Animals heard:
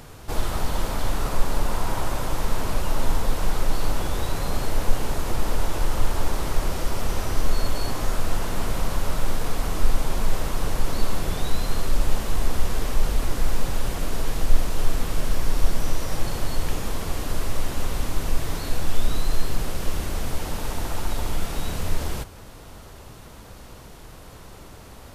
Black-throated Green Warbler, Eastern Wood pewee, Ovenbird